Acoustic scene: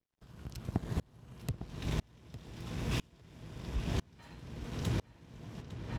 kitchen